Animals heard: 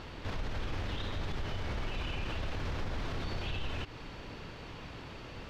Red-eyed Vireo